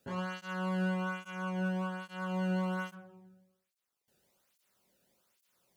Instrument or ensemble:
contrabass